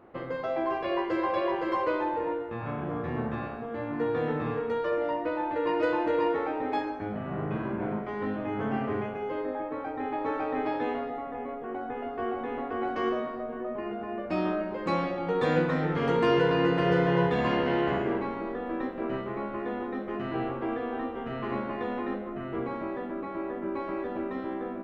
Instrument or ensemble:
solo piano